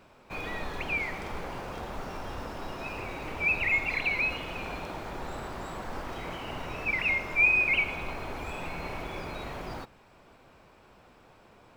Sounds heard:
bird vocalization and bird call and bird song, bird, wild animals, animal